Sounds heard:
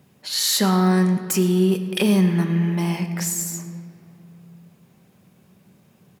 female speech and woman speaking, speech, human voice